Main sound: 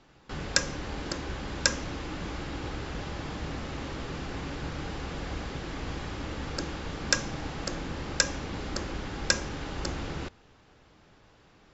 valve